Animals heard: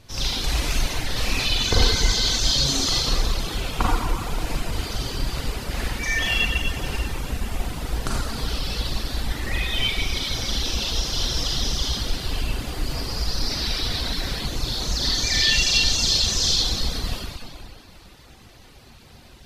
Chestnut-sided Warbler, Ovenbird, Red-eyed Vireo, Wood Thrush